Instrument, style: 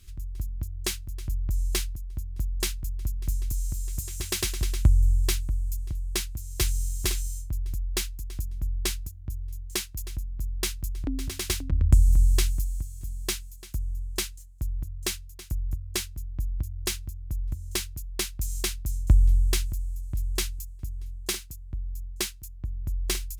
drum kit, rock